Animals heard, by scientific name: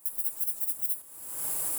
Tettigonia viridissima